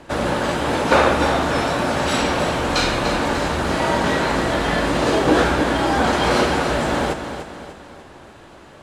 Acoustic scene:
restaurant